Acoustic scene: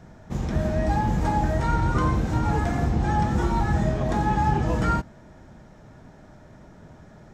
subway